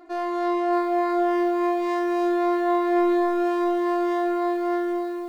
FX Phased Grain 001
experimental, grain, modulation, Synthesis